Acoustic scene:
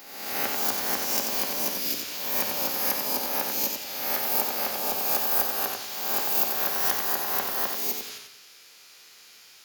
kitchen